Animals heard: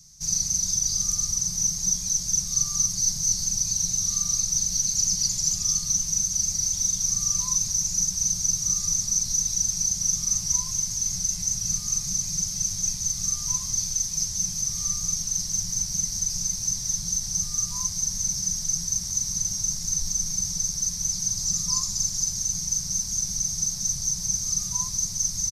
Tropical Boubou